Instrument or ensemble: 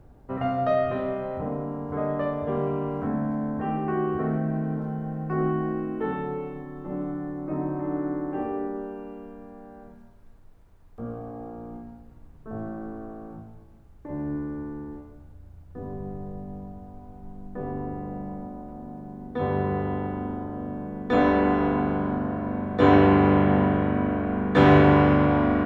solo piano